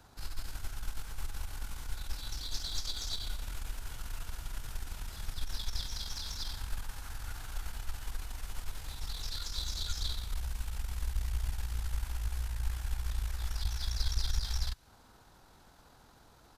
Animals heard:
Ovenbird, Pine Warbler